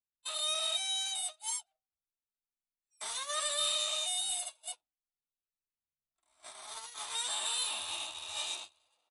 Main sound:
trumpet